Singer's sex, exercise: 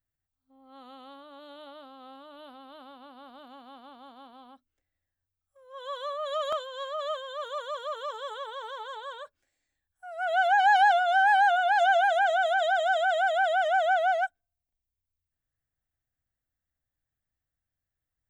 female, long tones